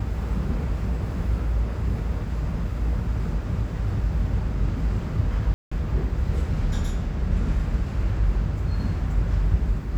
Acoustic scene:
subway